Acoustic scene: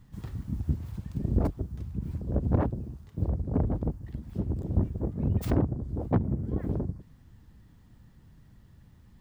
park